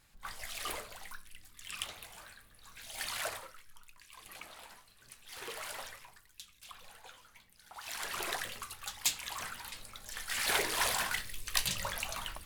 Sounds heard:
bathtub (filling or washing), domestic sounds and home sounds